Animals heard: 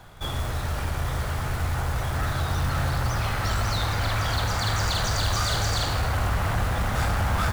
American Crow, Common Yellowthroat, Gray Catbird, Ovenbird